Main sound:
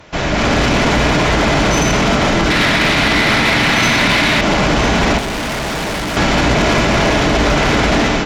fan